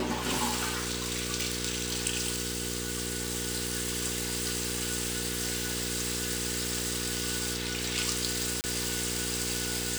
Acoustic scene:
restroom